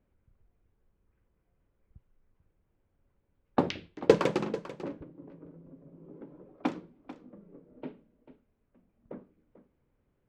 This is of a person hitting a single ball on a pool/snooker/billiards table with their wooden cue and the sound it makes when the two balls collide.